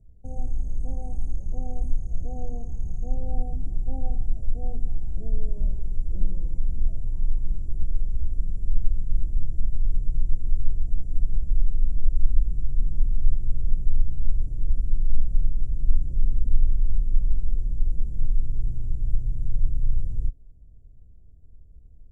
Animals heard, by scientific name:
Boana albopunctata